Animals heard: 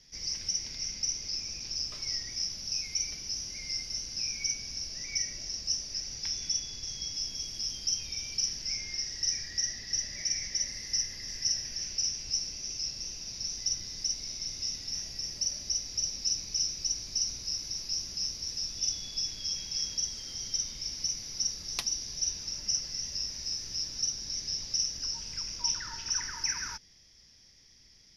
Amazonian Grosbeak, Black-faced Antthrush, Cinnamon-throated Woodcreeper, Elegant Woodcreeper, Hauxwell's Thrush, Plumbeous Antbird, Plumbeous Pigeon, Solitary Black Cacique, Thrush-like Wren